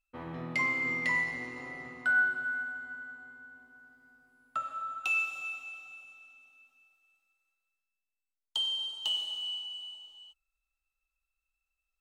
Awesome Emotional Piano
This is an piano song I made this morning...ON ACCIDENT! It was so awesome that I decided to put to other instruments like strings. It is just so emotional and, just for heads up, you might cry. I made it on Mix Craft.
awesome, dramatic, emotional, film, movie, piano, sad, strings, tear-jerking